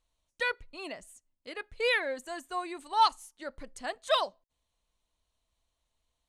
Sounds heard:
female speech and woman speaking, yell, speech, human voice, shout